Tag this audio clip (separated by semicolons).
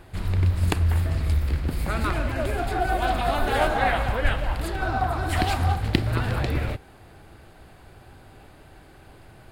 game; goal; competition; football; exterior; shouting; match; sport; soccer; ball; binaural; foot; spanish